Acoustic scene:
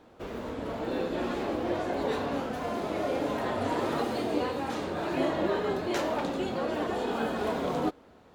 cafe